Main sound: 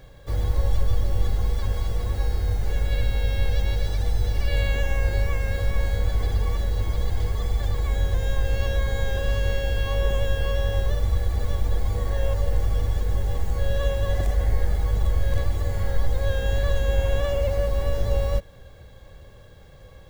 mosquito